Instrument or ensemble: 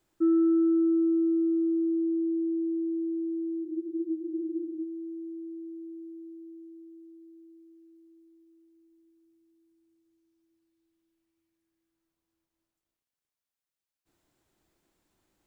vibraphone